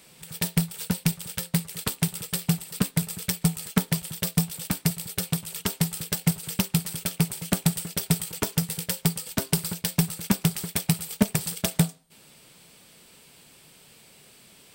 Playing a samba rhythm on different brazilian hand drums, so-called “pandeiros”, in my living room. Marantz PMD 571, Vivanco EM35.
brazil, drum, groove, pandeiro, pattern, percussion, rhythm, samba